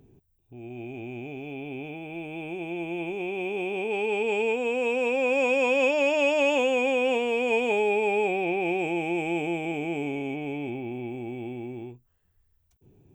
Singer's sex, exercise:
male, scales